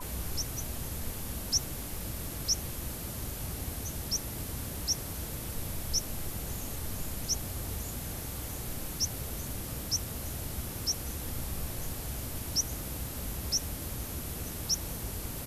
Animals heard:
White-crowned Sparrow